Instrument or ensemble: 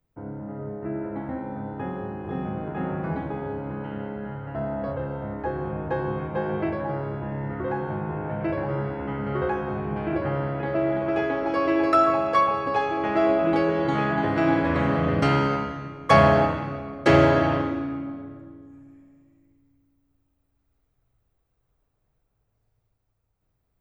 solo piano